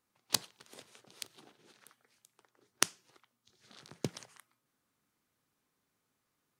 Woman messenger bag purse, drop pickup rummage handle
General foley sounds for a woman's bag
rummage, drop, purse, bag, woman